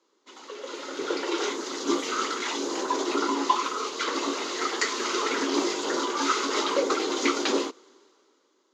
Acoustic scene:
kitchen